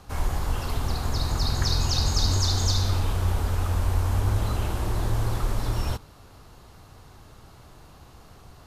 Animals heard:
Black-throated Green Warbler, Ovenbird, Red-eyed Vireo